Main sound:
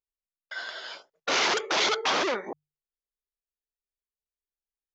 cough